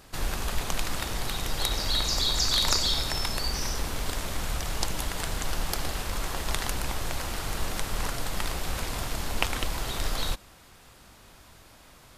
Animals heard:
Black-throated Green Warbler, Ovenbird